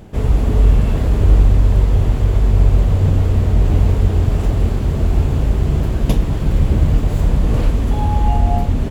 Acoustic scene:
bus